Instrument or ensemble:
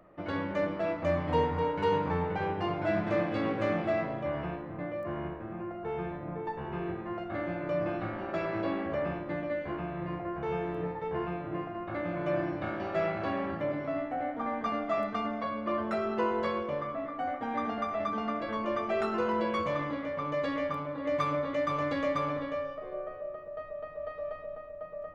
solo piano